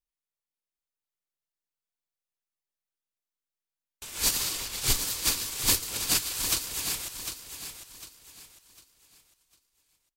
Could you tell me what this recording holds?
Rustling Bushes
Foley sound effect for rustling leaves or bushes
Foley, rustling